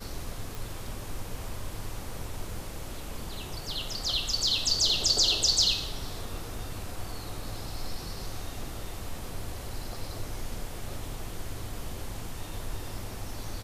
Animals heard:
Black-throated Blue Warbler, Chestnut-sided Warbler, Ovenbird